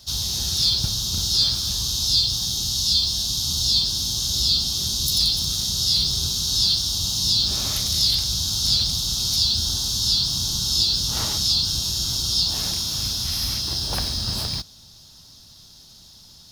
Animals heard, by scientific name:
Neotibicen winnemanna